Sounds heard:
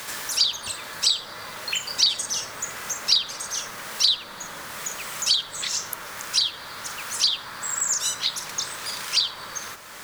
chirp and tweet, bird vocalization and bird call and bird song, bird, wild animals, animal